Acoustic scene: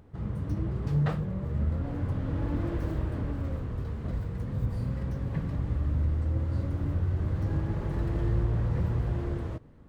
bus